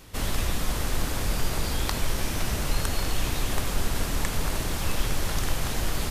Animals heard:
Black-throated Green Warbler